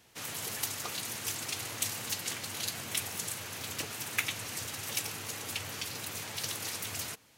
Even more rain!